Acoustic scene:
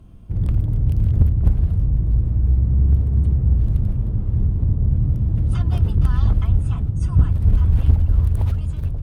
car